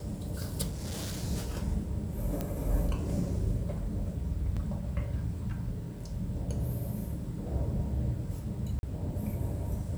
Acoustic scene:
elevator